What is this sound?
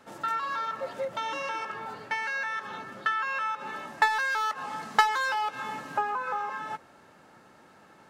Barcelona near the harbour and the Ramblas. Ambulance came from far and drove by. Crowded and city sounds. field recording with Iphone and FiRe app.
street, recording, ambulance, barcelona, pedestrians, passing, by, field